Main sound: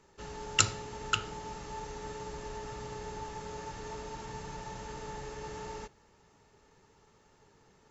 valve